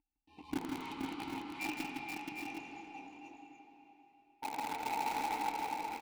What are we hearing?
Noise reduction-like timbre with an initial attack and heavily processed decay tail before two further echoes. A further processed version of "Single Hit 1"